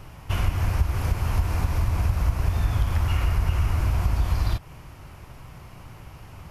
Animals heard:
Black-capped Chickadee, Blue Jay, Ovenbird, Red-bellied Woodpecker